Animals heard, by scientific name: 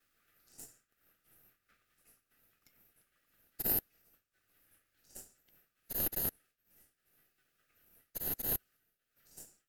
Ephippiger diurnus